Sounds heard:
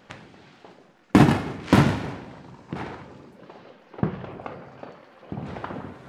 fireworks, explosion